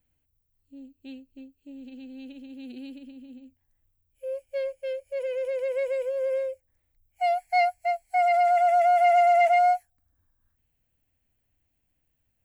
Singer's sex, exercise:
female, long tones